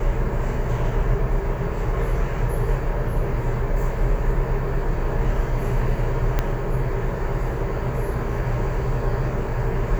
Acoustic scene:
elevator